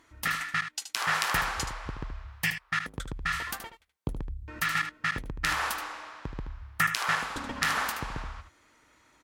TechOddLoop4 LC 110bpm
Odd Techno Loop
loop, odd, techno